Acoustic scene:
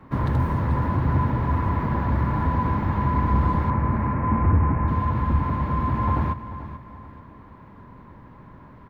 car